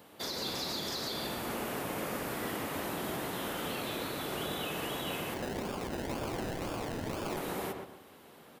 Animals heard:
Ovenbird, Veery